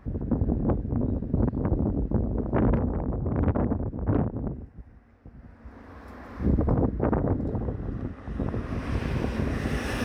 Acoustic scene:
street